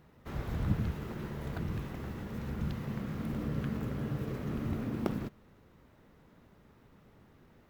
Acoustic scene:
residential area